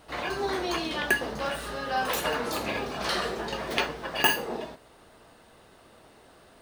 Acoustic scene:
restaurant